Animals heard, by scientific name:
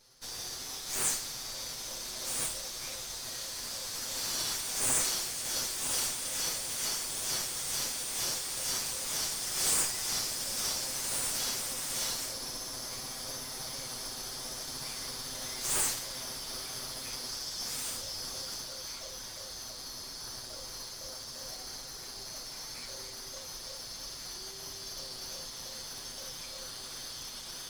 Boana albopunctata, Boana lundii, Physalaemus cuvieri